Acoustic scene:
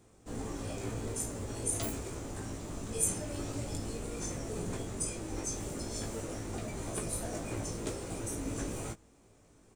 crowded indoor